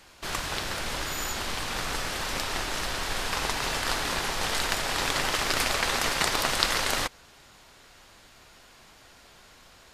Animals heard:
Cedar Waxwing